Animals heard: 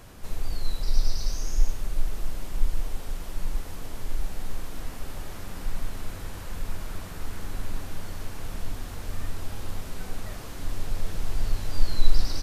Black-throated Blue Warbler